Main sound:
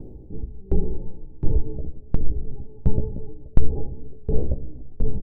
mosquito